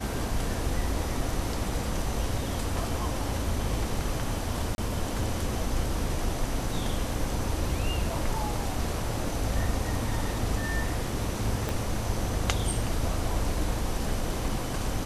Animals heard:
Great Kiskadee